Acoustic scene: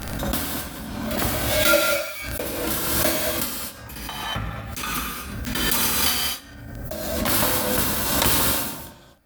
kitchen